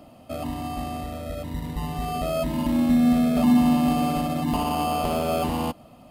digital carpet
hum and feedback recorded from a stratocaster then tweeked to hell and back. flanger and bitcrusher are the most noticeable effects.
background, guitar, texture